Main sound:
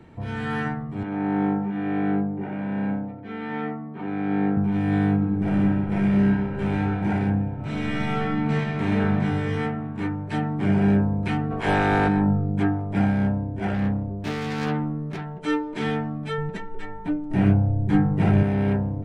violin